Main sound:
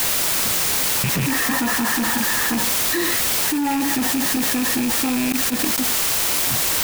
laughter